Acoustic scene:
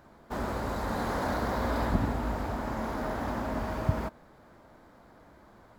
street